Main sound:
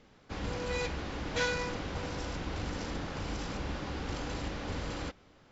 slide rail